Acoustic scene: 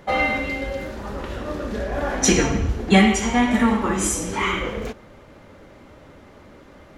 subway station